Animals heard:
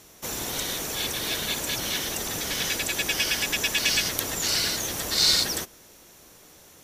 Egyptian Goose